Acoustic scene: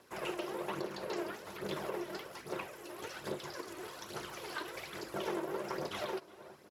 kitchen